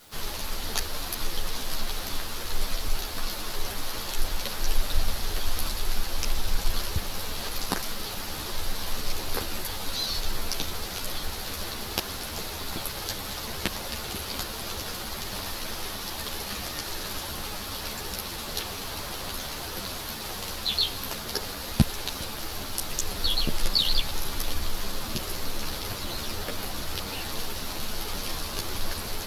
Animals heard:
Eurasian Skylark, Hawaii Amakihi